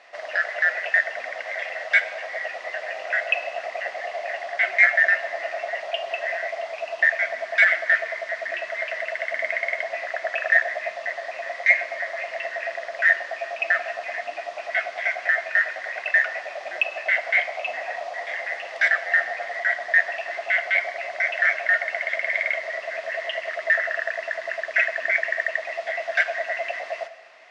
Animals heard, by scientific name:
Boana bischoffi, Leptodactylus latrans, Rhinella icterica, Sphaenorhynchus surdus